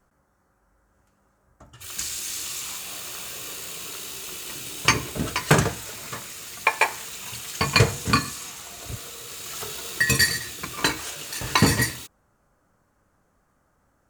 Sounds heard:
cutlery dishes, running water